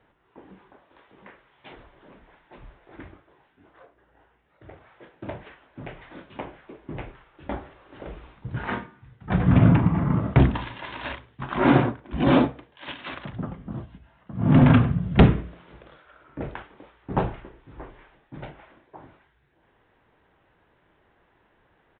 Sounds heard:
footsteps, wardrobe drawer open close